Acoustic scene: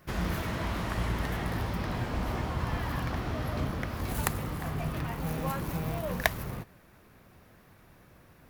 residential area